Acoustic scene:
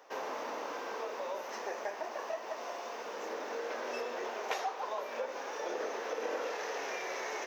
street